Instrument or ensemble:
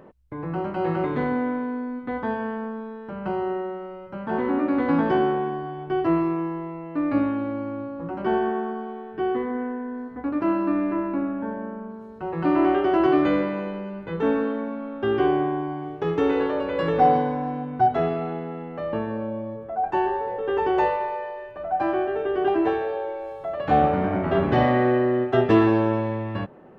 solo piano